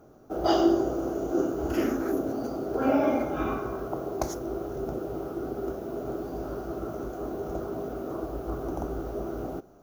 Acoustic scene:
elevator